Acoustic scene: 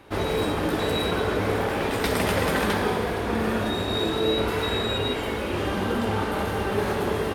subway station